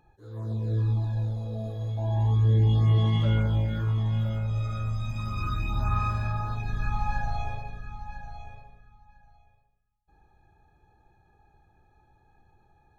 A synth texture.
pad, synth, texture